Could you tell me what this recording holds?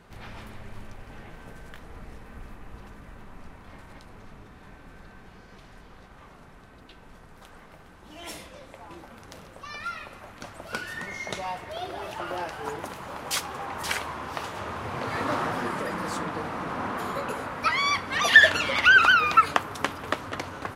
federico cortesi
Soundwalk. part of the field recording workshop "Movimenti di immagini acustiche". Milan - October 29-30 2010 - O'.
Participants have been encouraged to pay attention to the huge acoustic changes in the environment of the Milan neighborhood Isola. Due to the project "Città della moda" the old Garibaldi-Repubblica area in Milan has turned into a huge bulding site.